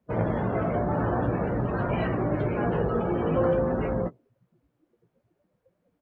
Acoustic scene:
crowded indoor